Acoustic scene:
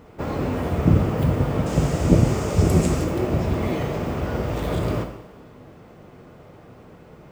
park